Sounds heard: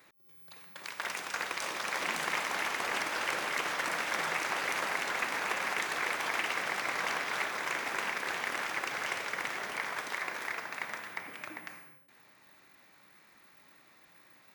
applause, human group actions